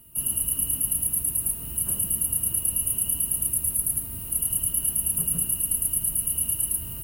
Grillen und Geräusche am Abend
a good record of some crickets in a very calm environment
ambiance, crickets, field-recording, insects, nature, night, Pyrenees, summer